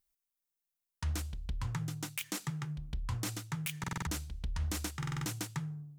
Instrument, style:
drum kit, pop